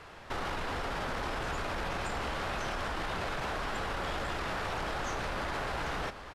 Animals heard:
Rufous-capped Warbler